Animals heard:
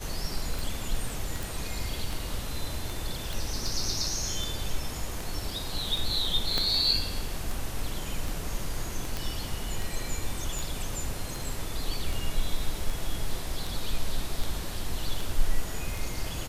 Black-capped Chickadee, Black-throated Blue Warbler, Blackburnian Warbler, Brown Creeper, Ovenbird, Red-eyed Vireo, Wood Thrush